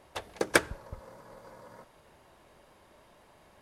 Turn on and whirr
buzz, latch, machine, mechanical, whir